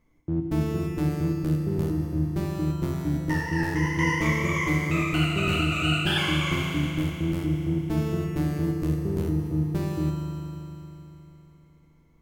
Eerie Strolling
A loop for an eerie yet medium-fast paced setting.